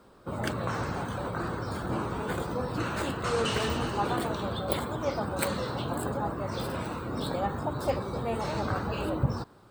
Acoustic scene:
park